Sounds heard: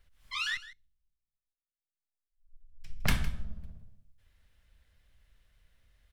slam, door, domestic sounds and home sounds